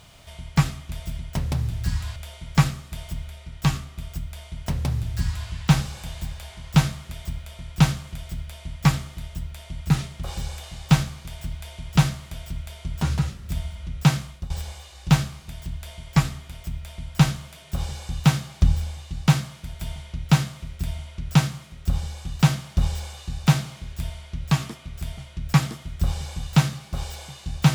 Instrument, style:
drum kit, rock